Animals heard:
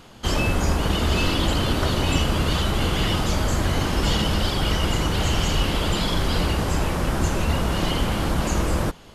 Crimson-fronted Parakeet, Melodious Blackbird